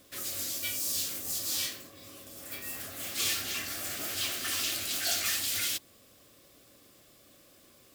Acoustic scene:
restroom